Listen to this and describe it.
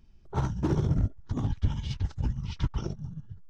nightmare of christmas future
a neet sound I made by editing my dad talking.
Nightmare, things, comming, future, christmass